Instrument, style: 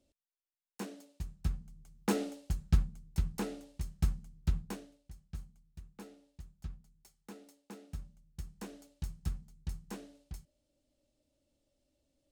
drum kit, rock